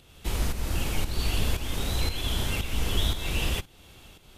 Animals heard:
Eastern Wood pewee, Red-breasted Nuthatch, Red-eyed Vireo, Scarlet Tanager